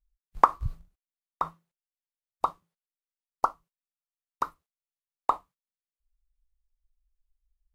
sound produced by mouth
This sound is generating by mouth.